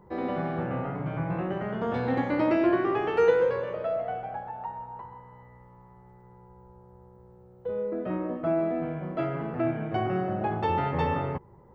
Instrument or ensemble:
solo piano